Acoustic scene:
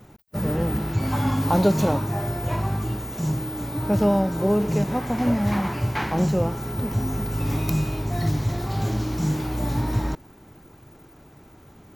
cafe